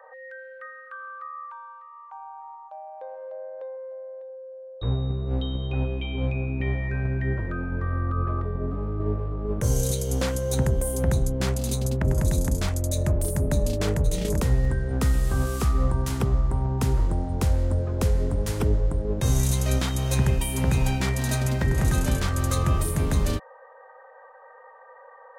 Deep Space Garage Band
ambient, cyberpunk, deep, garage-band, garageband, mysterious, techno